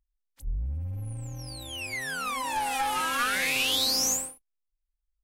Time-Machine Up:Long
Weird Sound Thing
Edited, Free, Mastered